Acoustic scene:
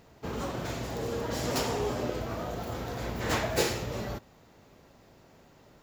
crowded indoor